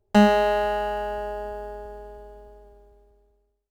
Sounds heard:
acoustic guitar, guitar, plucked string instrument, musical instrument, music